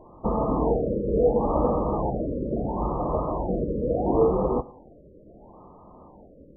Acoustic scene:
subway station